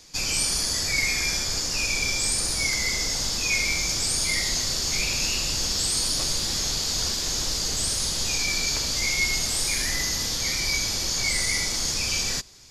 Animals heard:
Amazonian Barred-Woodcreeper, Hauxwell's Thrush, unidentified bird